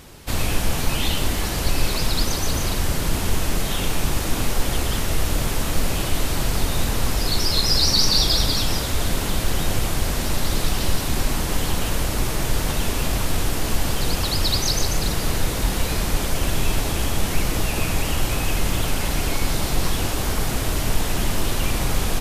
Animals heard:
Red-eyed Vireo, Rose-breasted Grosbeak, Yellow-rumped Warbler